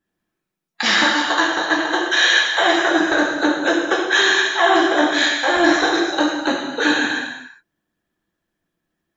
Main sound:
laughter